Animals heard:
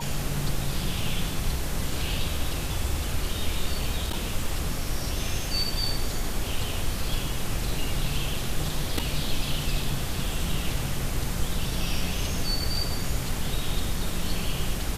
Black-throated Green Warbler, Ovenbird, Red-eyed Vireo